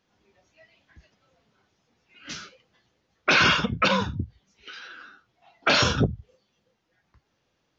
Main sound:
cough